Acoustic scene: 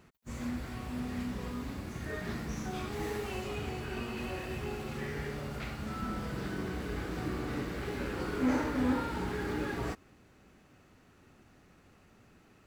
restaurant